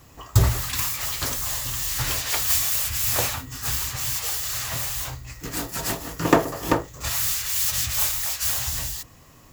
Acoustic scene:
kitchen